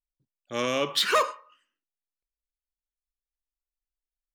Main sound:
sneeze